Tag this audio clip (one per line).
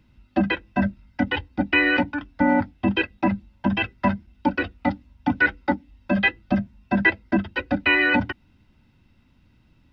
rasta
Reggae
Roots